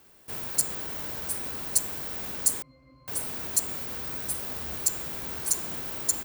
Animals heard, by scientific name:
Eupholidoptera megastyla